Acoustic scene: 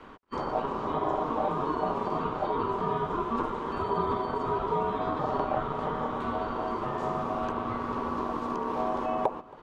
subway station